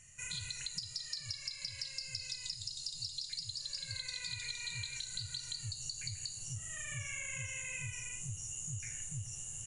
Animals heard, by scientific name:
Dendropsophus nanus, Leptodactylus podicipinus, Physalaemus albonotatus, Pithecopus azureus